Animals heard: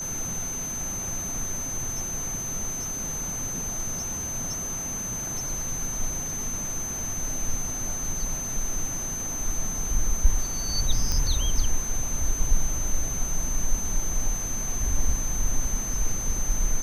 White-crowned Sparrow